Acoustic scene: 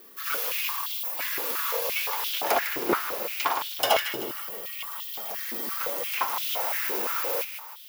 kitchen